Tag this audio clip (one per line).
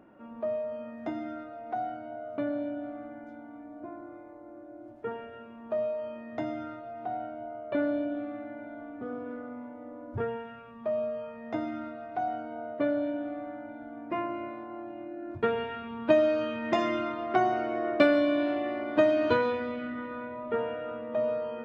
sinister
strange
noir
creepy
fear
eerie
scary
nightmare
piano
horror
spooky
drama
haunter